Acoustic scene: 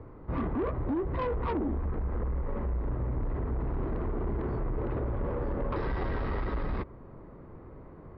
bus